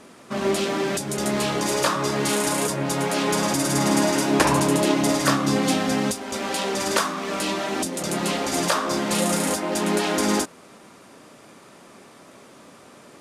A ambient soundtrack good for nostalgic/credit scenes
scene, Mood, Nostalgic, Electro, Nostalgia